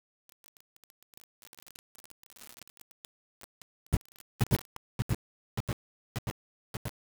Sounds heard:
running water